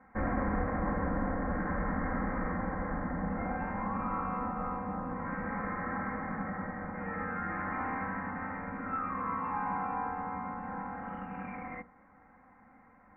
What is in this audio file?
Dramatic piano
This piano hit is of the more dramatic hits. Perfect for cliffhangers in theatres / cinemas / video games where you or the character experience a tremendous shock of a huge magnitude. It is recorded in FL Studio 7 with the help of Nexus expansion TotalPiano.